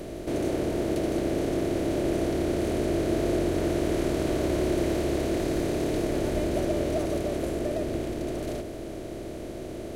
kiembe samaki-07juni-1900-del
A bicycle ride on Kiembe samaki road in the outskirts of Stone Town on Zanzibar. On the 7 June 2006 at 19:00h. I mounted the Sony ECMMS907 microphone on the front of the bike and started recording on my way home in the evening. Recorded on a Sharp MT190H Minidisc.
zanzibar, bicycle, field-recording, street